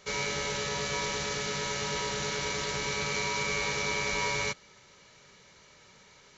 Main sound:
pump